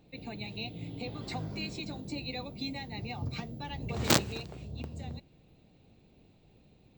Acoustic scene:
car